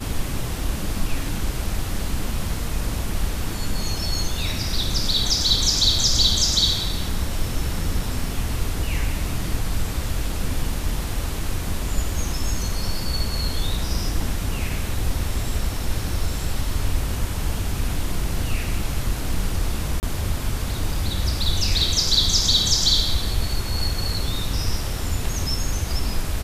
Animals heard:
Black-throated Green Warbler, Brown Creeper, Dark-eyed Junco, Ovenbird, Veery